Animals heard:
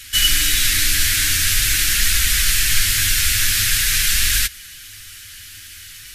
Hermit Thrush